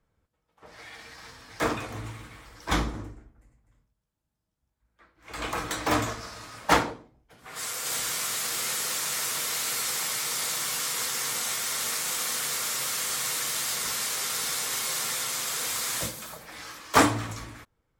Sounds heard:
door open close, running water